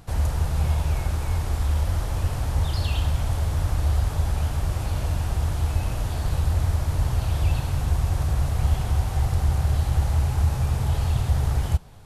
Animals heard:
Red-eyed Vireo